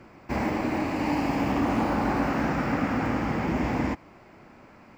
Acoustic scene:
street